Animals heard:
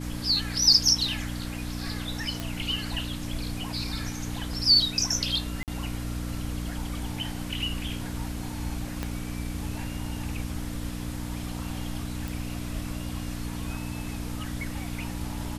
Brimstone Canary, Common Bulbul